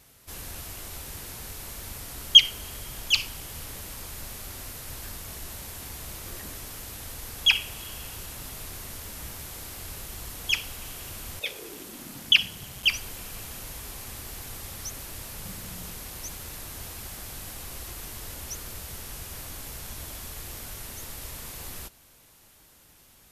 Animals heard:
Rock Wren, White-crowned Sparrow, unidentified bird